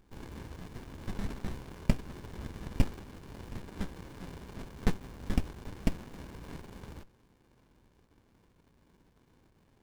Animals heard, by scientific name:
Boana bischoffi, Sphaenorhynchus surdus